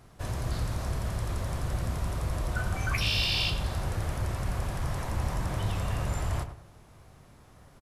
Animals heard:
Red-winged Blackbird